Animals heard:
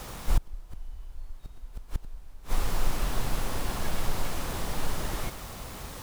Hermit Thrush